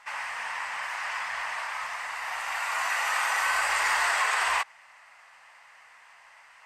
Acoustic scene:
street